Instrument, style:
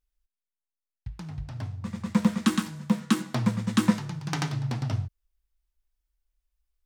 drum kit, neworleans